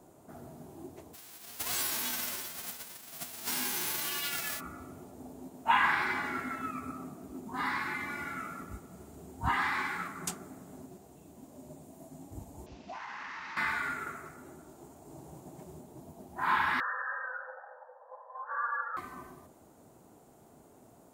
Fox screaming in the night
red fox screeching